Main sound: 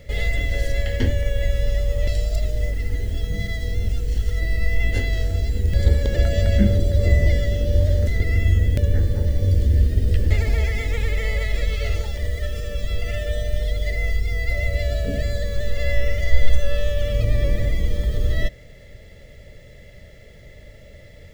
mosquito